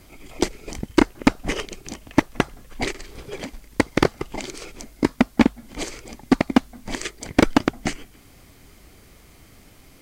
Edgar Scissorhand cuts a ordinary letter paper used for printing daily stuff at the office.
crafts, hand, home, office, tools